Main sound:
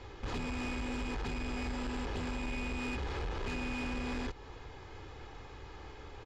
slide rail